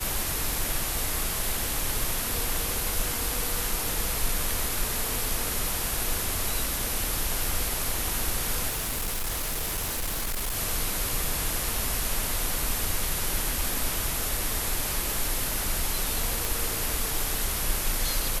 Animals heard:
Hawaii Amakihi